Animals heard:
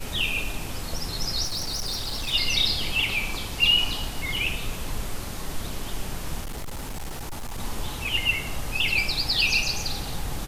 American Robin, Mourning Warbler, Ovenbird, Yellow-rumped Warbler